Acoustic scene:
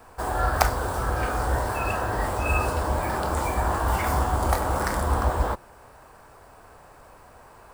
park